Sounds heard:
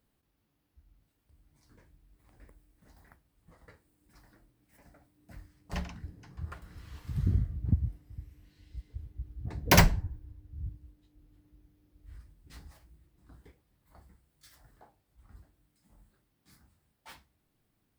door open close, footsteps